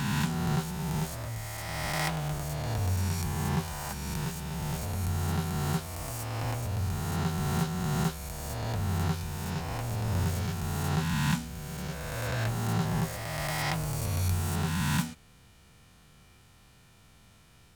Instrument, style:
drum kit, latin